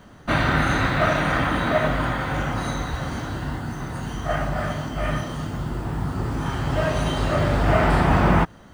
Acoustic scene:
street